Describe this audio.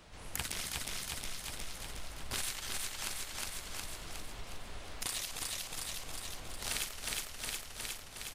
Rustling through a small pile of leaves a few times.